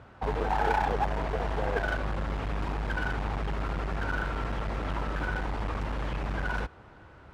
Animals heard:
Red-fronted Tinkerbird